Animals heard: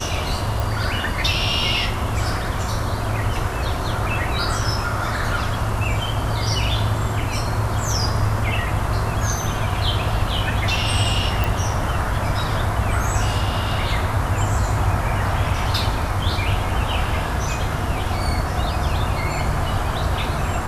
Gray Catbird, Red-winged Blackbird